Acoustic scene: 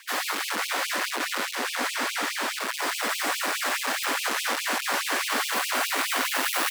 street